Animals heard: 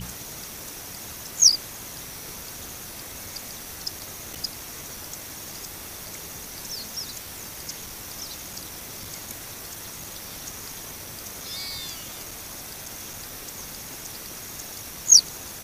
Western Yellow Wagtail